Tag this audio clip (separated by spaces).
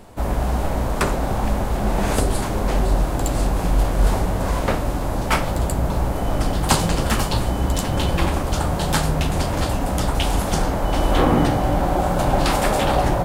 city din keyboard noise office roar rumble thunder work